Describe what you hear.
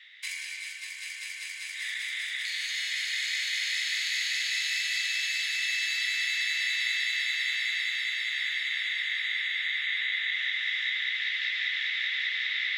Some Soundscapes to scary your little sister or maybe for movies or games.
Used:
Kontakt 4, Roland JV1080, Kore Player, Alchemy Player, BS Engine, UVI Workstation, few
Samples from MusicRadar and WorldTune